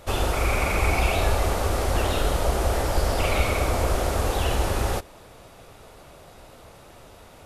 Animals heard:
Red-eyed Vireo